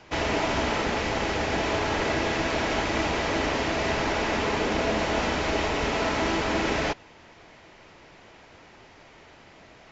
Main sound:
fan